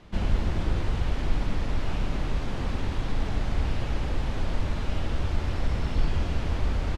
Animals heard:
Black-throated Green Warbler